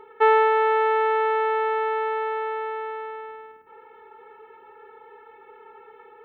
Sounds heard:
keyboard (musical), musical instrument, music